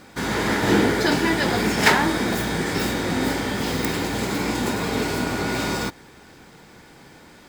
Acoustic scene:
cafe